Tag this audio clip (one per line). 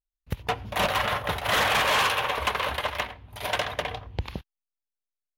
Cold
cracking
frozen
Ice